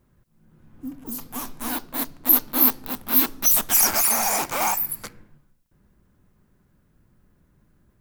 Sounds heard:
squeak